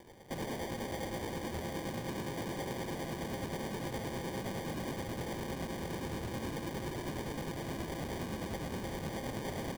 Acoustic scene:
residential area